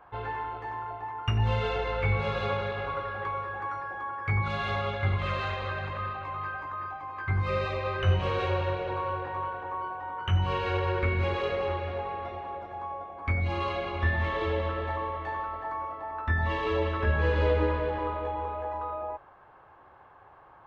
Halloween podcast 001 short loop 80 bpm
free, podcast, 80, halloween, 80bpm, loop, pumpkins, bpm, pumpkin